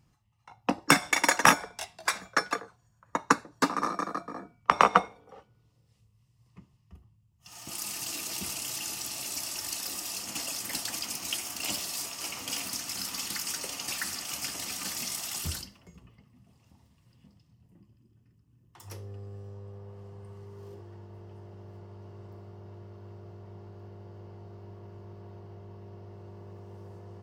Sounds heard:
cutlery dishes, microwave, running water